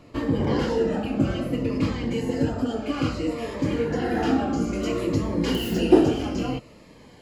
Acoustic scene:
cafe